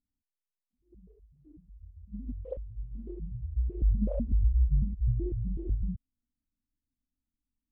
Space Bubbles 2
Heavily processed VST synth sounds using various filters, delays, flangers, chorus and reverb.
Alien, Bubbles, Outer-Space, SciFi, Space, Spaceship, VST, Whip